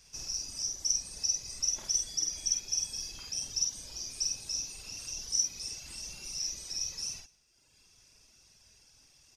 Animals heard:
Amazonian Grosbeak, Elegant Woodcreeper, Solitary Black Cacique, Thrush-like Wren